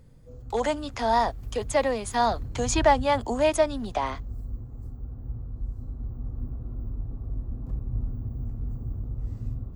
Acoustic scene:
car